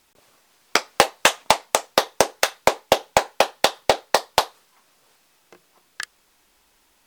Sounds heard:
clapping, hands